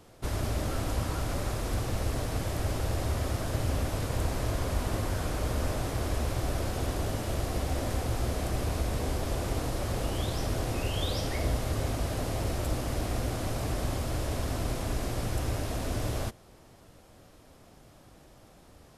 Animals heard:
American Crow, Northern Cardinal